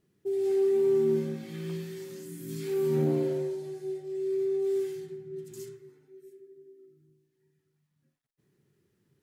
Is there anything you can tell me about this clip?
timp superball mallet 7
timpano (kettle drum) played with a superball mallet. another long take, with higher tones and scrapes. reminds me of an alphorn with feedback and the sound of rubbing balloons. (this is an acoustic recording, no effects have been added! the apparent reverb is from the drum itself, not the room)